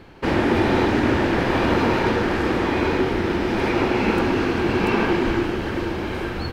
train futher away
train assingfurther away in small german village
rail, distant, train, passenger-train, field-recording